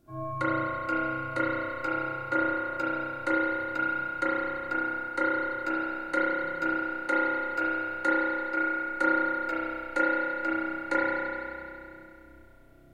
This is an old (pre-1950) Junghans wall-mounted clock. This clip is the clock chiming (or striking). Recorded in living room.